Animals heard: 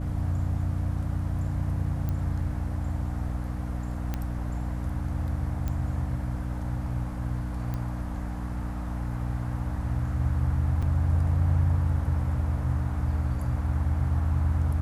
Northern Cardinal